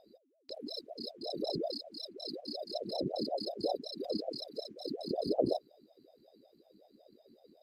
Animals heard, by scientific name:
Gryllus campestris